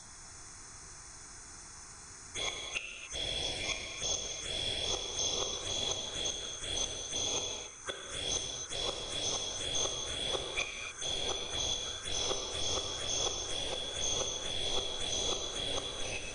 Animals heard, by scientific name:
Boana albomarginata, Boana faber